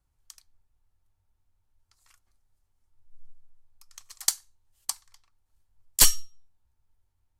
Another reload of the beretta m9. recorded with a non-filtered condenser mic.